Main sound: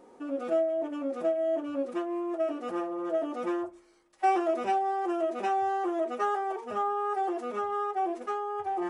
saxophone